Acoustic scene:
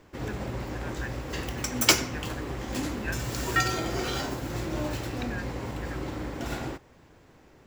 restaurant